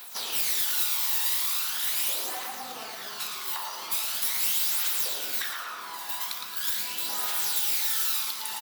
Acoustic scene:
restaurant